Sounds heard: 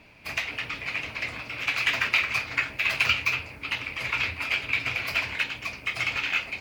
keyboard typing